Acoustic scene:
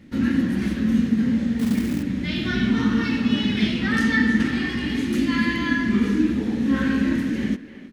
cafe